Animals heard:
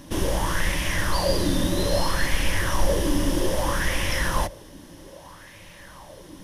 Eastern Wood pewee, Hermit Thrush